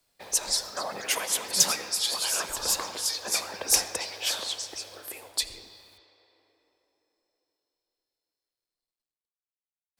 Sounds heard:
whispering, human voice